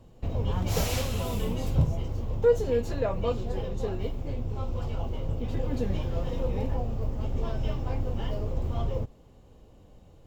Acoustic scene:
bus